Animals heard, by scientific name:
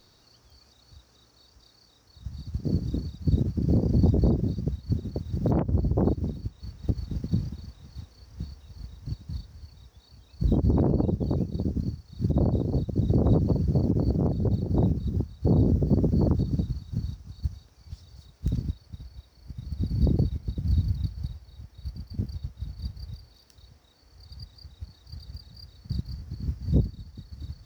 Gryllus campestris